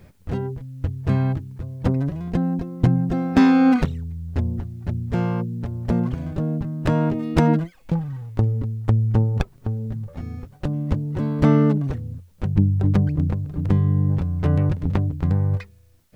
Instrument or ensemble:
acoustic guitar